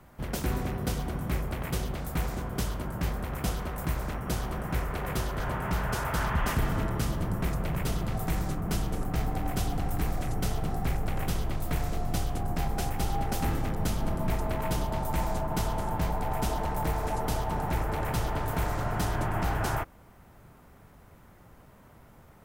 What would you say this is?
Action music loop with dark ambient drones
An old unfinished loop I made in FL Studio (version 6 at the time I believe). It contains some dark ambient drones in the second half that adds a bit of mysteriousness to it.
action, ambient, chase, dark, drone, ethereal, loop, music, mysterious, tension